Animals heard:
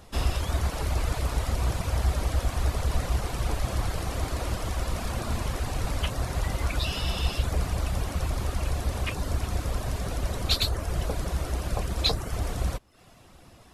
Red-winged Blackbird